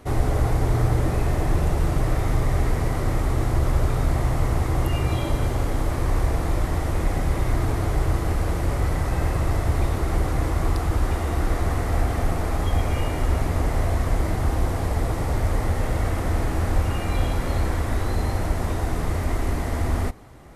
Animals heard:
Wood Thrush